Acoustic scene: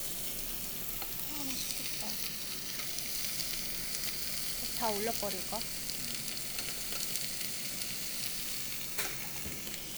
restaurant